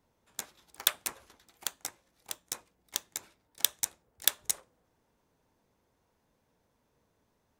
Hole Punching a Paper
Hole, Paper, Punching